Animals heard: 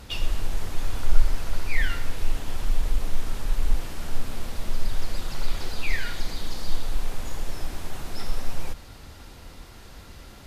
Hairy Woodpecker, Ovenbird, Veery